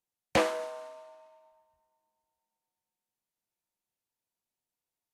samples in this pack are "percussion"-hits i recorded in a free session, recorded with the built-in mic of the powerbook
drums, snare, unprocessed